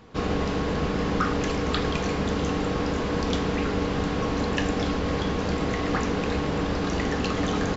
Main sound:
pump